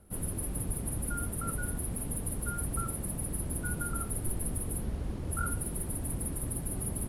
Midwife toad extract
Two midwife toads calling. Dordogne, France 2007.